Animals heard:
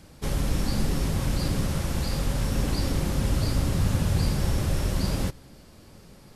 unidentified bird